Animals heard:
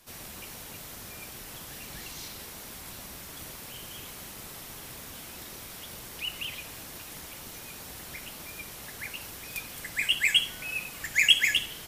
Common Bulbul, White-browed Robin-Chat